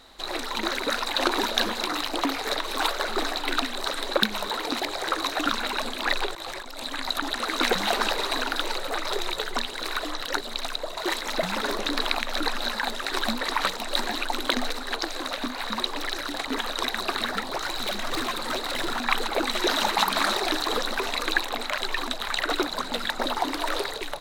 a log in a river
A fast-moving stream flows around a log moving up and down in the water.
Recorded with an AT4021 mic into a modified Marantz PMD661.
wilderness, water, flow, liquid, gurgle, ambient, outside, field-recording, nature, river, stream